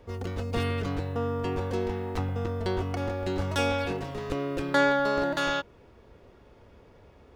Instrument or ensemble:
acoustic guitar